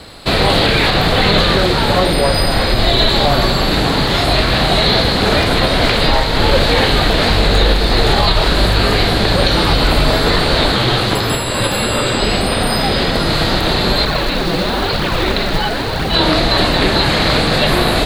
Covent Garden - Taxi Bike Bells